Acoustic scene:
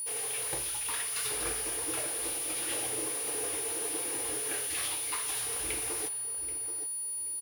restroom